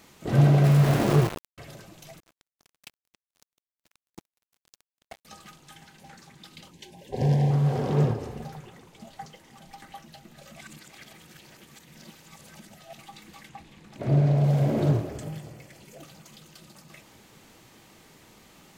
TOILET LOOP
This sound come from the toilet out off order. Recorded with Roland 26R, Stereo Intern / Micro.
House, Water, Loop